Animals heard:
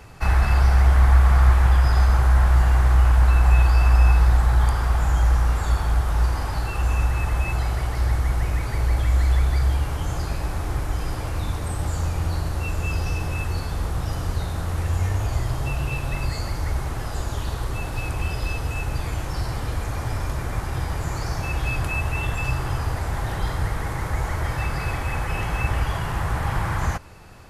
Northern Cardinal, Tufted Titmouse, unidentified bird